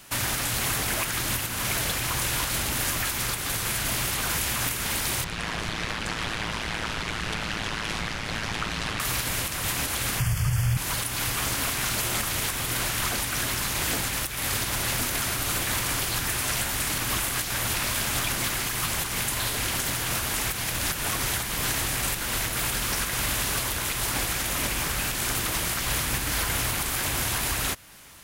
Rain, with some splashing and trickling sounds too. Recorded with 2 devices, an Olympus LS-14 digital handheld, and an Audio-Technica studio mic. The recordings were combined to give a wider stereo effect.